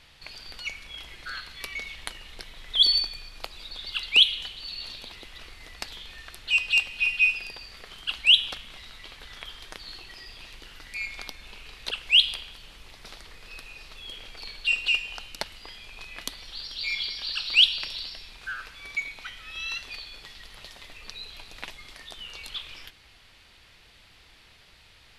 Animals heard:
Hawaii Amakihi, Hawaii Creeper, Iiwi